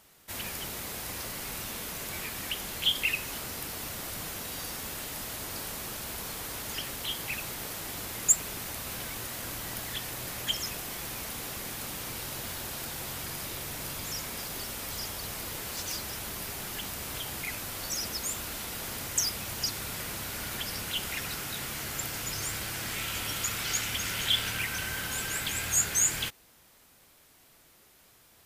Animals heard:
Common Bulbul, Red-cheeked Cordonbleu